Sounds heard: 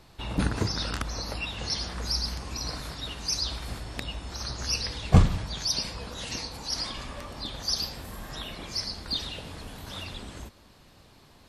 chirp and tweet, bird, wild animals, animal, bird vocalization and bird call and bird song